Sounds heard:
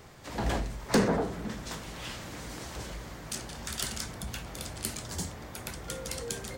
keyboard typing, phone ringing, window open close